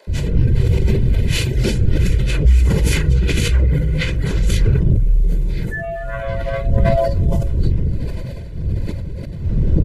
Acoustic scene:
elevator